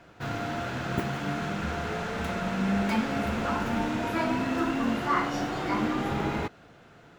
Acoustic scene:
subway